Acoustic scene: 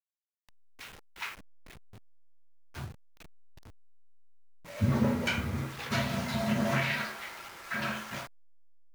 restroom